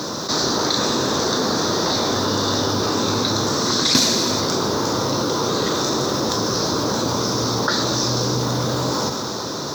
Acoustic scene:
park